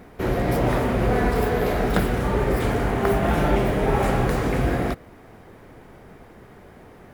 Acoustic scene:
subway station